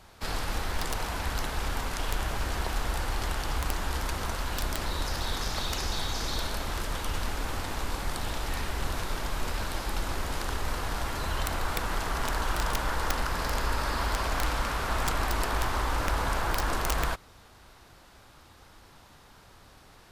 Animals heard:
Ovenbird, Pine Warbler